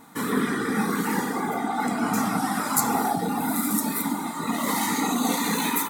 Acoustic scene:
street